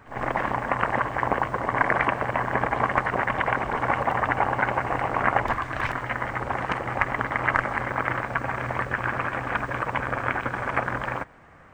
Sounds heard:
boiling, liquid